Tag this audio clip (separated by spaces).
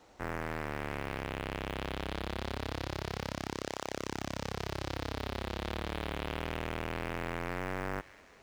benjolin circuit electronic synth noise hardware analog